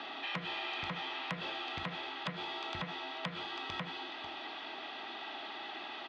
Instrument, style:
drum kit, rock